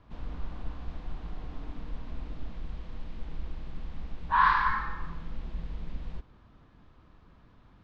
Fox barking in the distance (perhaps 100m away), around 1 AM in the Surrey Hills (UK).